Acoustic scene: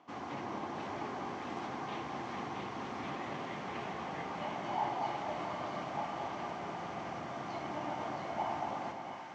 subway